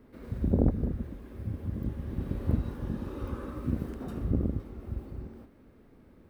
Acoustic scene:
residential area